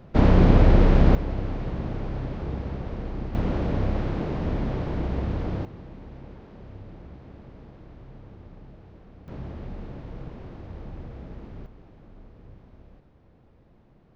A single deep splattering synth hit followed by a long reverb tail